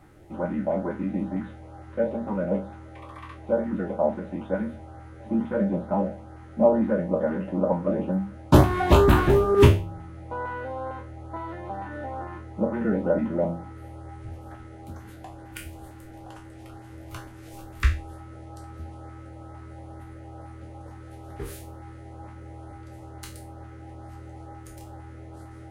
braille embossing job with braille embosser
This is a Romeo RB25 printing a a document from a braille note. This unit prints at a speed of 25 characters per second.
blindbraille, embosser, embossing, RB25, Romeo, speech, text